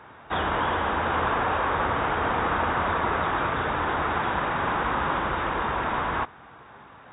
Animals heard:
Broad-winged Hawk, Ovenbird, Scarlet Tanager